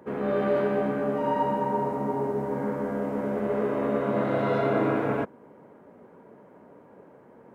piano impression1
This is a clustered piano-sounds file to show what one could do just by clustering normal, reversed and partly played detuned piano-samples.Great sound to create 'horror' atmospheres.
clustered, creepy, detuned, eery, filmic, horror, impression, instrumental, music, piano, piano-preview, preview, sound-track, soundtrack, tension